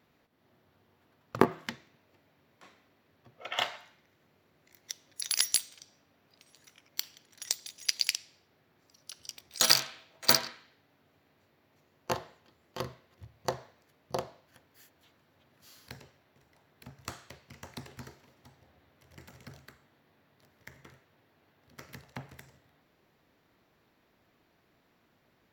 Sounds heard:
keyboard typing, keychain